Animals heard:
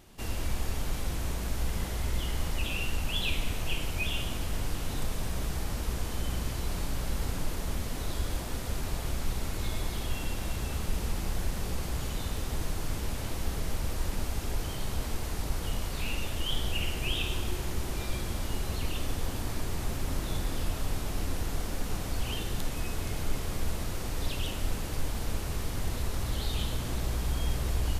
Hermit Thrush, Red-eyed Vireo, Scarlet Tanager